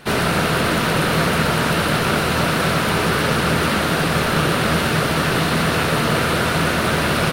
A big fan humming.
air-conditioning, ambiance, ambience, ambient, atmosphere, background, buzz, drone, fan, hum, machine, noise, vent